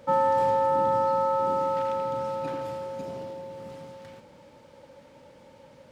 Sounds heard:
percussion, musical instrument, music